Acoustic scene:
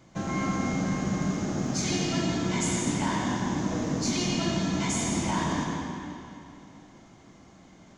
subway